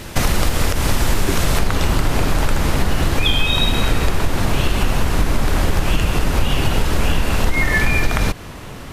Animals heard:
Great Crested Flycatcher, Red-eyed Vireo, Wood Thrush